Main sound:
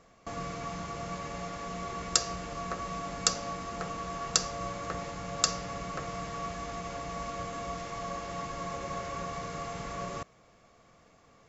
valve